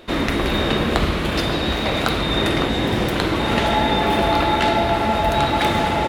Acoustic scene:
subway station